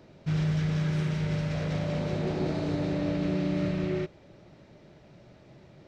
Dark Ghostly Mine Fatory Atmo Atmosphere